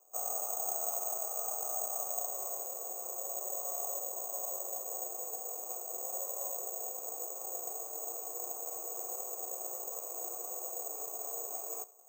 Puuskittainen, humiseva ja ulvova tuuli nurkissa.
Paikka/Place: Hollanti / Holland / Makkum
Aika/Date: 19.09.1991